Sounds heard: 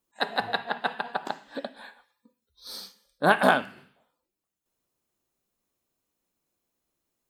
laughter, human voice